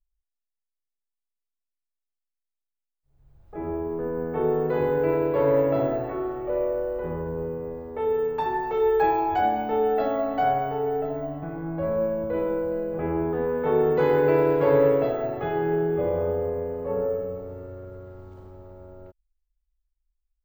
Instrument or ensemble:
solo piano